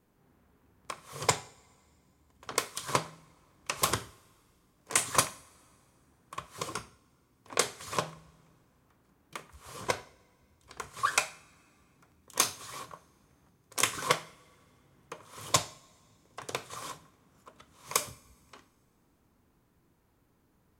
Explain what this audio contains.
Window Shutter, Small Lock, Wooden Frame With Glass Window, Open & Close.